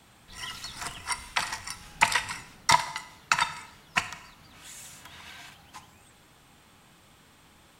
A dual mono field-recording of hoeing with a light hoe on a sandy loam (brown earth) containing small stones. Rode NTG-2 > FEL battery pre amp > Zoom H2 line-in.